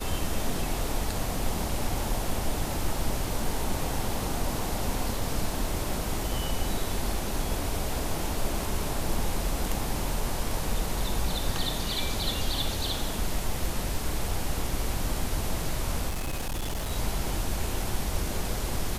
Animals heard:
Hermit Thrush, Ovenbird